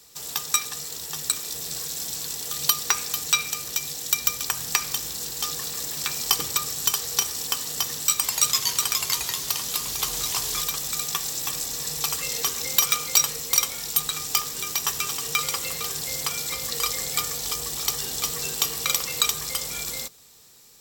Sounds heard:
cutlery dishes, phone ringing, running water